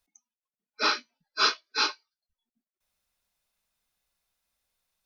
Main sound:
sniff